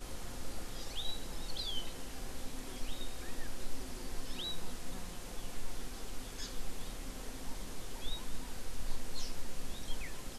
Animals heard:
Hawaii Amakihi